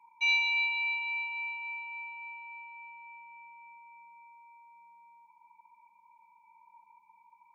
Sound of a bell hitted by a small metal ball inside it.